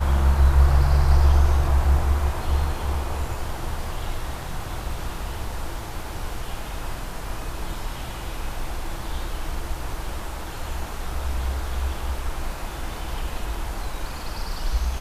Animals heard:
Black-throated Blue Warbler, Red-eyed Vireo